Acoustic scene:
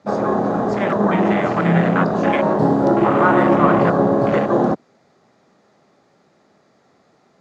cafe